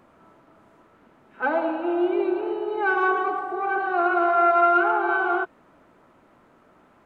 A call to prayer in Ramadan. This is not to be used in any music loop or soundtrack of any kind but as an original sound.
Prayer, Emirates, Ramadan, Arab, religion